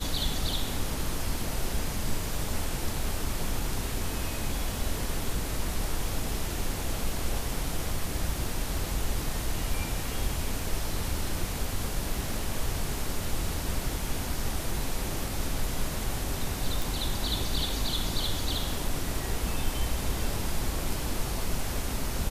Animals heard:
Hermit Thrush, Ovenbird